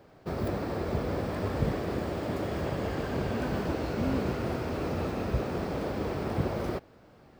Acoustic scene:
park